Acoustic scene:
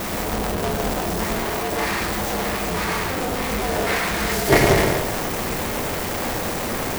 restroom